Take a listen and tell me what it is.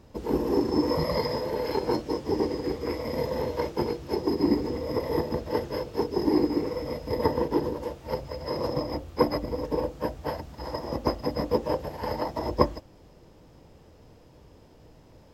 Stone rolling on stone pestle & mortar
a pestle and mortar scraping against each other. stone on stone. recorded on a rode ntg3.